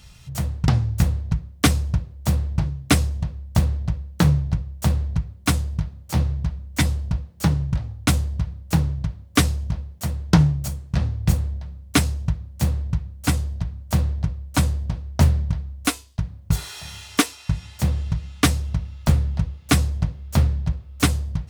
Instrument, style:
drum kit, rock